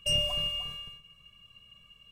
STAB 007 mastered 16 bit
A spacy alarm sound. Created with Metaphysical Function from Native
Instruments. Further edited using Cubase SX and mastered using Wavelab.
alarm, spacey